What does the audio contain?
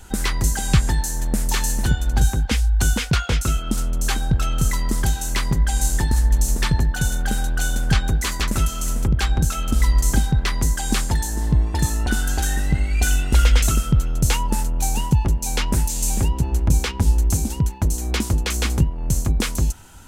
Mixed together
Samples used:
449322__graham-makes__flutey-loops
211869__wikbeats__110-loop
beats, Love-yall, mixed, Thanks, Thanks-For-Help